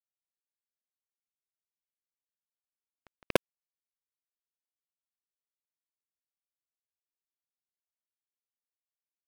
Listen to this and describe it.
Stones hit, rolled and scratched. Recorded with a Sony PCM-D50.
[NB: earlier commentary as "pan oscillation" was a mistake]